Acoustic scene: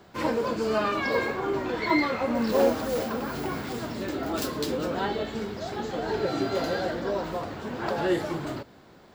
park